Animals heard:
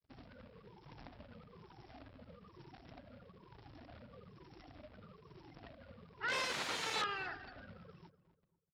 Hadada Ibis